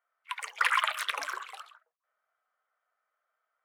Water Paddle medsoft 009
Part of a collection of sounds of paddle strokes in the water, a series ranging from soft to heavy.
Recorded with a Zoom h4 in Okanagan, BC.
field-recording, river, zoomh4, lake, water, splash